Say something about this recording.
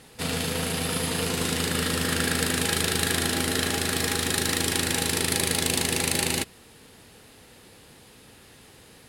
Tamping machine used to tamp stone dust for patio